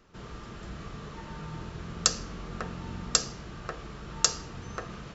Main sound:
valve